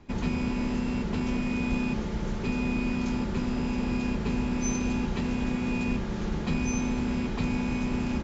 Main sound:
slide rail